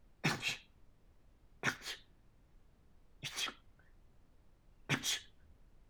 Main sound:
sneeze